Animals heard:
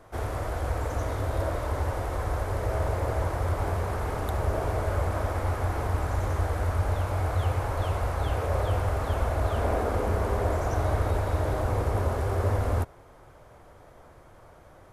Black-capped Chickadee, Northern Cardinal